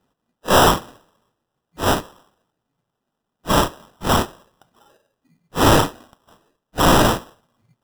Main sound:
sniff